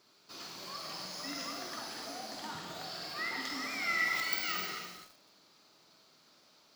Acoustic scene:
park